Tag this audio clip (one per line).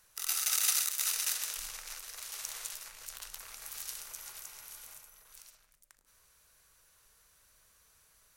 ripple
pour
noise
crack
run